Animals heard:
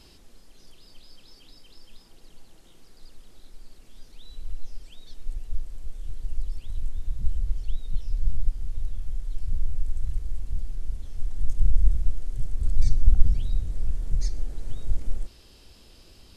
Eurasian Skylark, Hawaii Amakihi